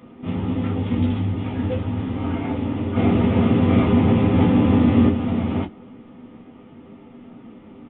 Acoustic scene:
bus